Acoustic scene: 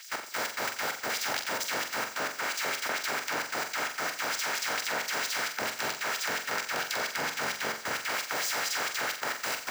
restroom